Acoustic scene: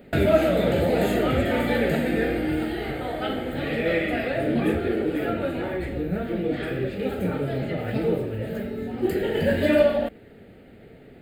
crowded indoor